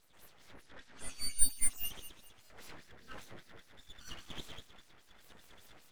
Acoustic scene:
elevator